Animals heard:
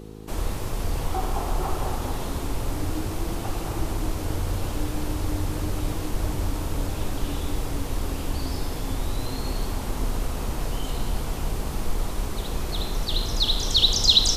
Blue-headed Vireo, Eastern Wood pewee, Ovenbird